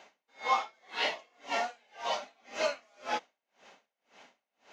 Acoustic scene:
restaurant